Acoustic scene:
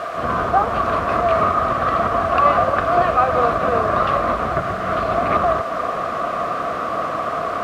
park